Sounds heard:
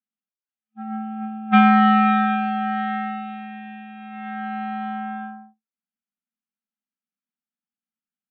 wind instrument and woodwind instrument, musical instrument, music